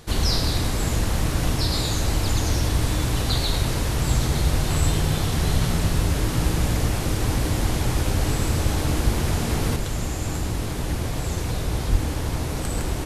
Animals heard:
American Goldfinch, Black-capped Chickadee, Cedar Waxwing